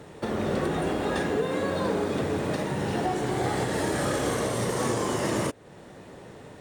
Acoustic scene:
street